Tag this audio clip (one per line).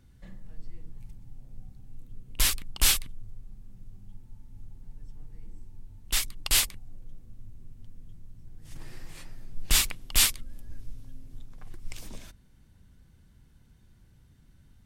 espirrar
perfume
sprey